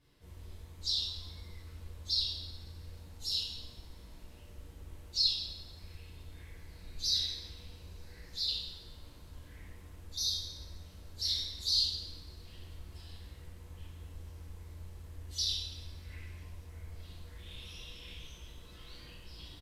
Morning Birdsong, Spain
Plenty of birds singing in an urban environment before anyone else wakes up. There is a very faint background hum from the pool pumps.
A few miles from Murcia City, Murcia, Spain.
Recorded on a Zoom H1 with internal mics.